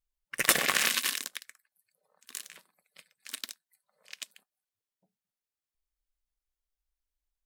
After the foot crushes the crackly thing, more pressure is applied (3 times) to achieve more crackles. This is actually a half egg-shell, but use your imagination What else might it be? See the pack description for general background.
bug, crack, crackle, crunch, crush, eggshell, egg-shells, grit, quash, smash, smush, squash, squeeze, squish